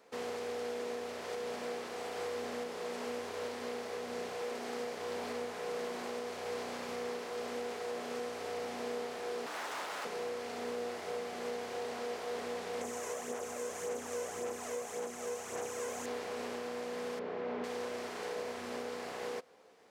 speed boat outboard int cabin high gear facing closed bow
boat, cabin, high, int, outboard, speed